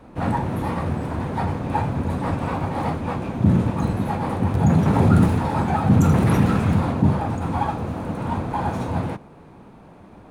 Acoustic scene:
bus